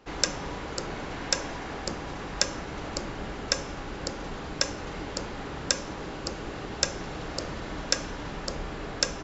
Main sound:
valve